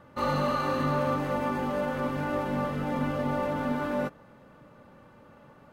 More Ambient sound experiments. Made with Synth 1 and effects from LMMS.
Ambient, Experimental